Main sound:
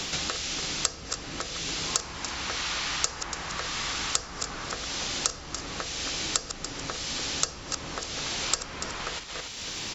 valve